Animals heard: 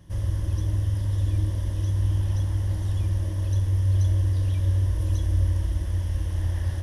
American Robin